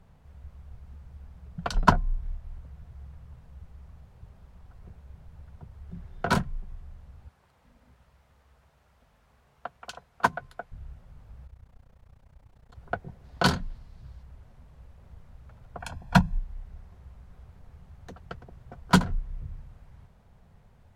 Turn signal switch on a Mercedes Benz 190E, shot from the passenger seat with a Rode NT1a.